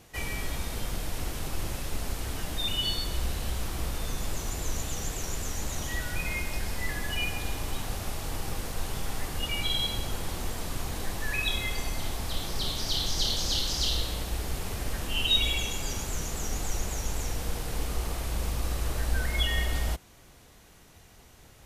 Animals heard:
Black-and-white Warbler, Ovenbird, Wood Thrush